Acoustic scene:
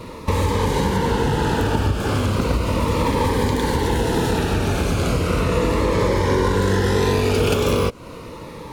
street